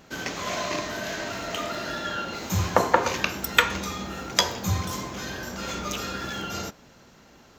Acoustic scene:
restaurant